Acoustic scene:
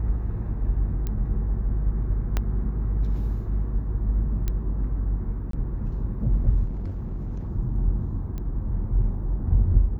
car